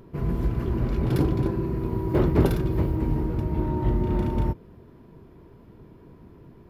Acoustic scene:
subway